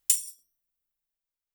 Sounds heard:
tambourine, percussion, musical instrument, music